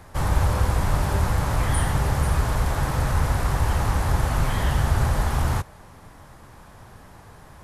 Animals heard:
Veery, unidentified bird